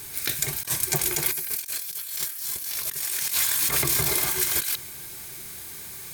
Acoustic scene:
kitchen